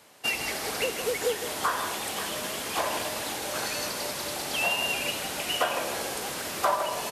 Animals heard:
Blue-naped Mousebird